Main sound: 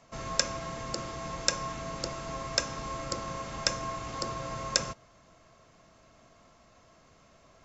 valve